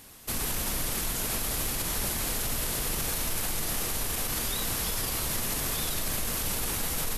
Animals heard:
Hawaii Amakihi